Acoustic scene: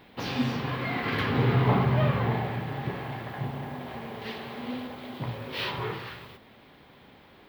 elevator